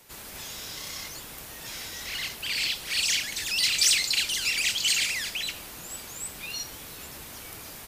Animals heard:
Gray-backed Camaroptera, Ring-necked Dove, White-browed Sparrow-Weaver